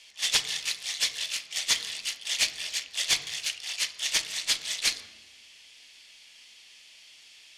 PDLL - Shaker
Palo de lluvia single short sound
85bpm
sounds recorded with an akg c3000 in my home studio.
palo, rain, shaker